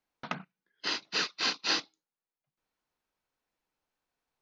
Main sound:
sniff